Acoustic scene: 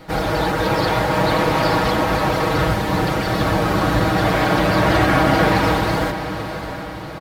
residential area